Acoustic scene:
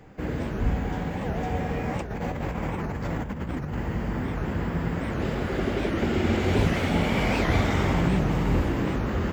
street